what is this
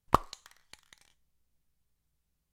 Removing a spray paint cap, take 3.